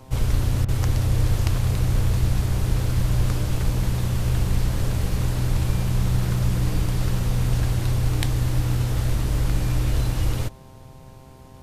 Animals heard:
Hermit Thrush